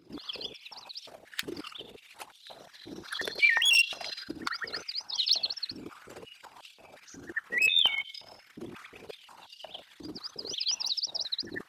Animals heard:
American Robin, Black-and-white Warbler, Chestnut-sided Warbler, Ovenbird, Red-eyed Vireo, Wood Thrush